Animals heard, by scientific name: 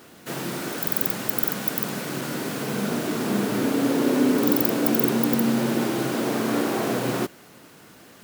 Barbitistes obtusus